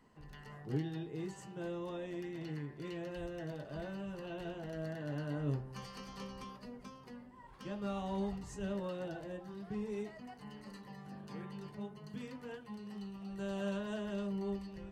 Playing the guitar 2 (authentic)
Recorded in Agadir (Morocco) with a Zoom H1.
play, music, Morocco, authentic, distance, street, Agadir, ambience, guitar, Arabic